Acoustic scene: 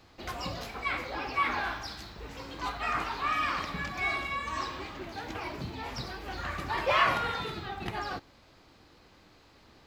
park